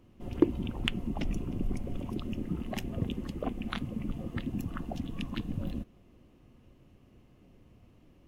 20100501 183714 LakeAkan Bokke
Field recording of mud volcano called "Bokke" at Lake Akan, Kushiro, Hokkaido, Japan. Recorded by Sony PCM-D1.